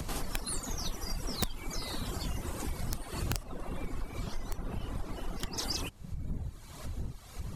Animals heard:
House Wren, Rufous-collared Sparrow